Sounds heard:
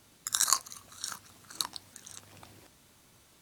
chewing and mastication